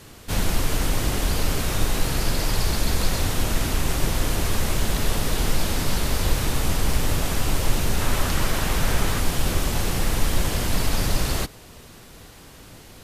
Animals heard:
Chestnut-sided Warbler, Eastern Wood pewee, Ovenbird